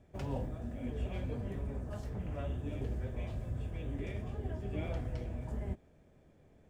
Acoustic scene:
crowded indoor